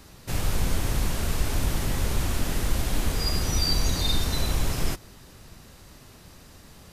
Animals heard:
Hermit Thrush, Winter Wren